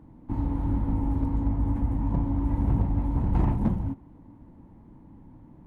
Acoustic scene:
bus